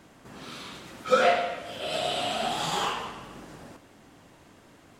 20061013.good.mornig.papa
WARNING: Disgusting sound. An old man in my neighbourhood clearing his throat. / mi vecino viejo gargajeando.
phlegm, oldman, revolting